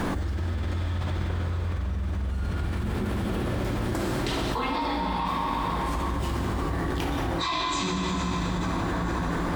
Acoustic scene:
elevator